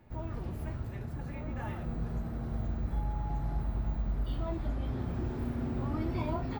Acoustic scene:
bus